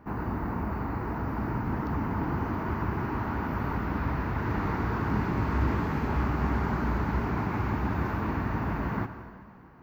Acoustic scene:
street